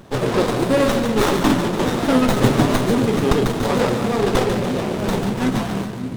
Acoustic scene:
crowded indoor